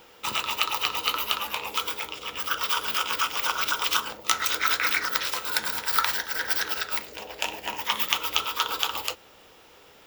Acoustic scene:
restroom